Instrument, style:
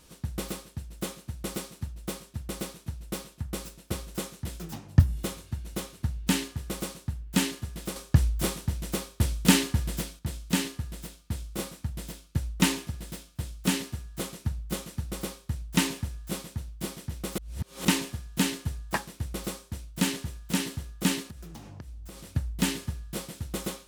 drum kit, country